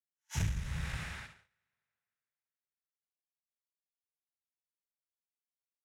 Horror Stinger 12 Vampire Nest
Horror Stinger Jump Scare Sound FX - created by layering various field recordings and foley sounds and processing them.
Sound Design for Horror